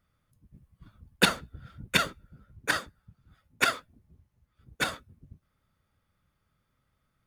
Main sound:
cough